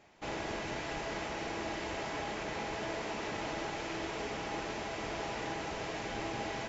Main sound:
fan